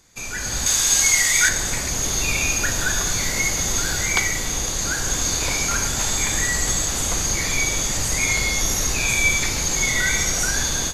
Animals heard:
White-necked Thrush, unidentified bird